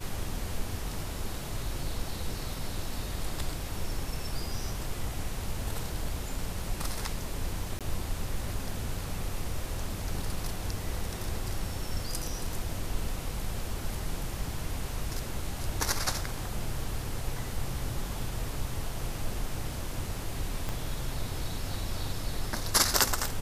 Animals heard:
Black-throated Green Warbler, Ovenbird